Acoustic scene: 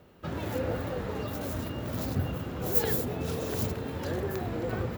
residential area